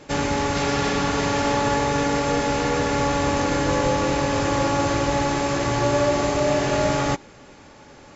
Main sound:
fan